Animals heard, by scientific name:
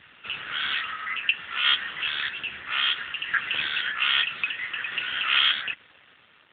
Leptodactylus latrans, Scinax perereca